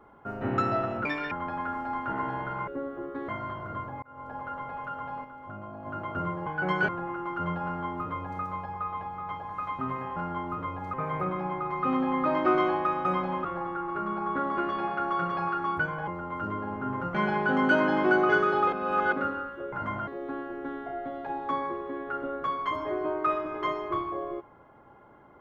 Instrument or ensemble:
solo piano